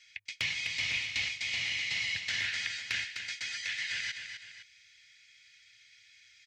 20140306 attackloop 120BPM 4 4 Acoustic Kit Distorted loop1i
This is a loop created with the Waldorf Attack VST Drum Synth. The kit used was Acoustic Kit and the loop was created using Cubase 7.5. The following plugins were used to process the signal: AnarchRhythms, StepFilter (2 times used), Guitar Rig 5, Amp Simulater and iZotome Ozone 5. Different variations have different filter settings in the Step Filter. 16 variations are labelled form a till p. Everything is at 120 bpm and measure 4/4. Enjoy!
120BPM, beat, dance, distorted, drumloop, electro, electronic, filtered, granular, loop, rhythmic